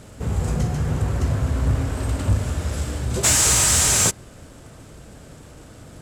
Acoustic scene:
bus